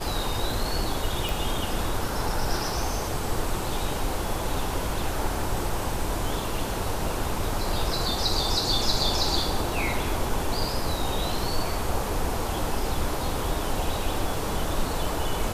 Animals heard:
Black-capped Chickadee, Black-throated Blue Warbler, Blackpoll Warbler, Eastern Wood pewee, Ovenbird, Red-eyed Vireo, Veery